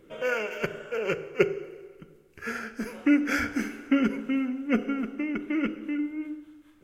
Needed different sounds of men crying in pain. So recorded a set of different noises, grunts and crys. Made some fast mixes - but you can take all the originals and do your own creative combination. But for the stressed and lazy ones - you can use the fast mixes :-) I just cleaned them up. Si hopefully you find the right little drama of pain for your project here.